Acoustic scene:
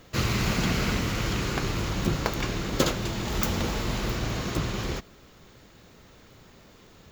street